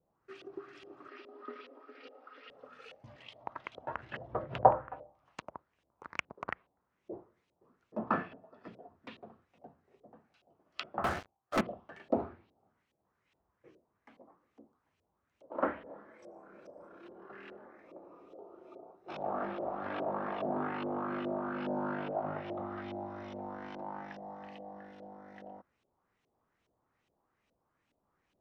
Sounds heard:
coffee machine, footsteps, running water